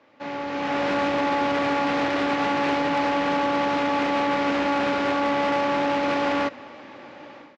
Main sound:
fan